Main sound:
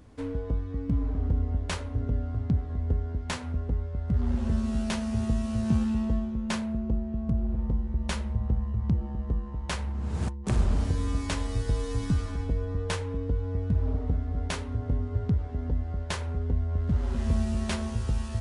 singing